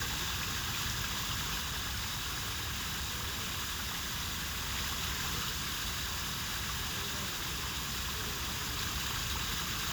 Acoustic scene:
park